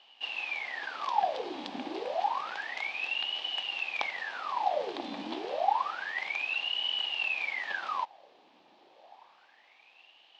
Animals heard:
Dark-eyed Junco, Hermit Thrush